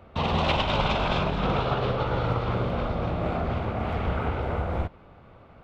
Super Constellation Flypast
Lockheed Super Constellation low pass, R-L in clean configuration. Heavy multiple radial engine sound from four engines. There is a little wind noise in background.